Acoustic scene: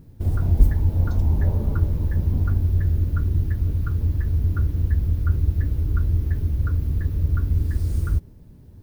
car